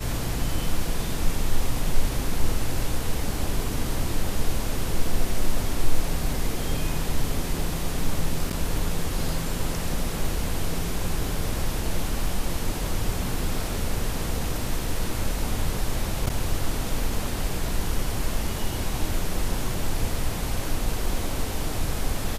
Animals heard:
Hermit Thrush